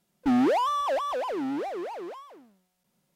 Crazily pitched note hit. Recorded from a circuit bent Casio PT-1 (called ET-1).